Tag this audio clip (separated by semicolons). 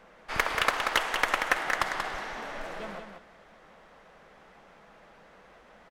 aplauso; basket; field-recording